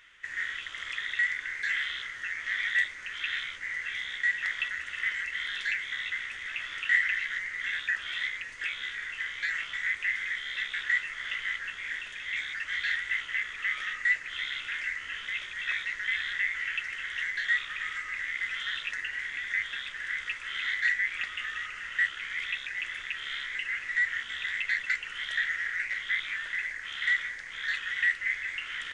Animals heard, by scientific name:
Boana bischoffi, Dendropsophus nahdereri, Scinax perereca, Sphaenorhynchus surdus